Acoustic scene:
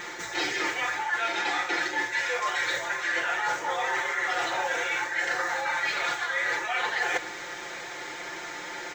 crowded indoor